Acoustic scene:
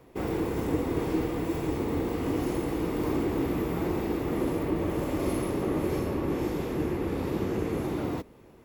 subway